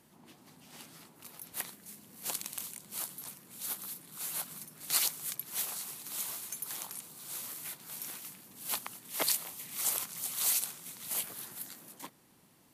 Walking through grass
grass, footsteps, walking